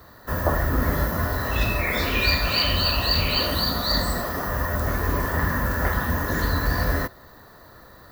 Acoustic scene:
park